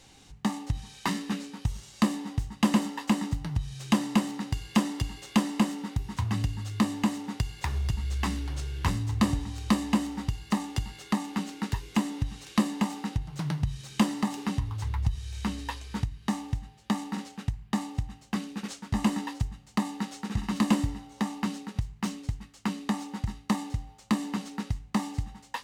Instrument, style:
drum kit, latin